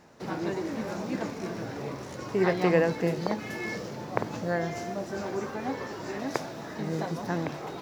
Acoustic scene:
crowded indoor